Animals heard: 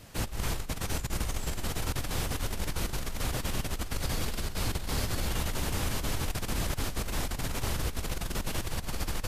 Blackburnian Warbler